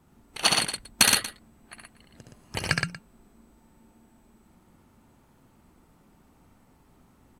Opening and closing a whiskey bottle